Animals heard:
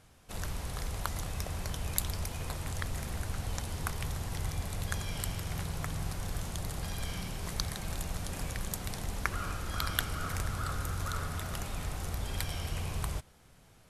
American Crow, Blue Jay